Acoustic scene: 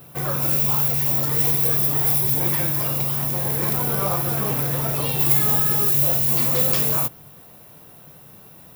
restaurant